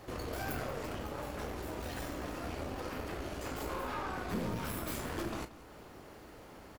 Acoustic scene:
restaurant